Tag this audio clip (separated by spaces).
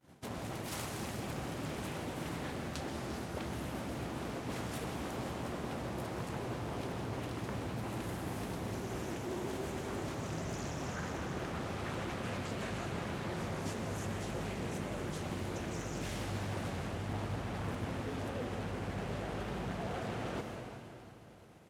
walking multicultural Cars Brooklyn laundromat